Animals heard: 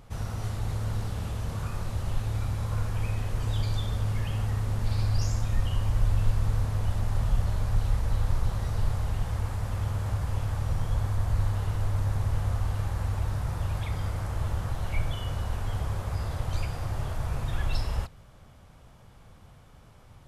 Gray Catbird